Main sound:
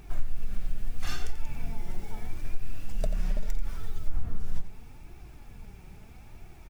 mosquito